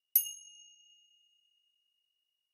finger cymbals side01
This pack contains sound samples of finger cymbals. Included are hits and chokes when crashed together as well as when hit together from the edges. There are also some effects.
bell, chime, cymbal, ding, finger-cymbals, orchestral, percussion